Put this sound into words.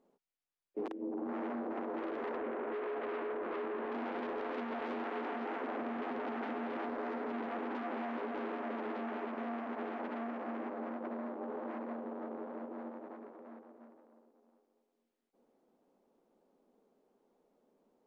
Distorted Elemnts 08
various recordings and soundfiles -> distorted -> ableton corpus -> amp
amp, corpus, distorted